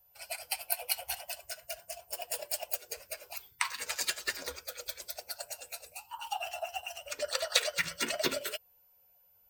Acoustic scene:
restroom